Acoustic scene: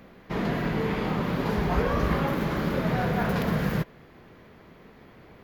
subway station